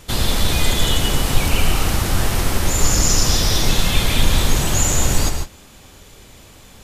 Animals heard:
Black-and-white Warbler, Black-capped Chickadee, Red-eyed Vireo, Wood Thrush